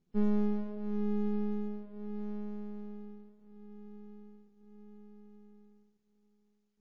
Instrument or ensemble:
folk harp